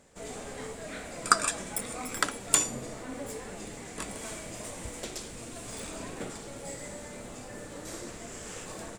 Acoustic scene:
restaurant